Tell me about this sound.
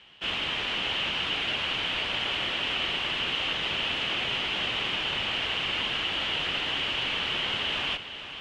White Noise recorded in the 1970's Poland coming from speakers of a black and white television after broadcast ended at midnight.
Television, White, 1970, TV, Static